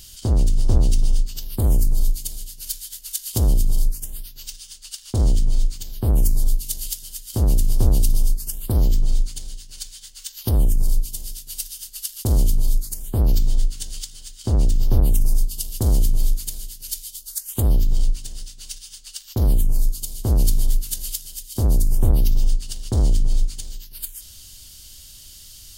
produced in reason as a loop for getting my timing on a certain track in pro tools.........
very dark when played by itself, tekstep, darkstep
bass, hard, tekstep, loops, drum, dark, jungle, loop